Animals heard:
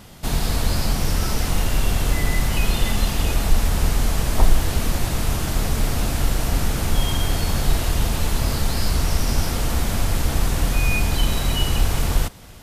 Hermit Thrush, Northern Parula, Red-winged Blackbird